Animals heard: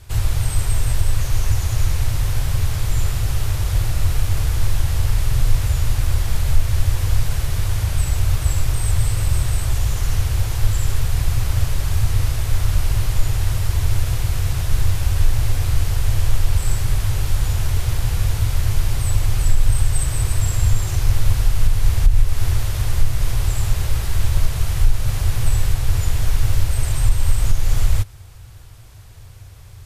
Golden-crowned Kinglet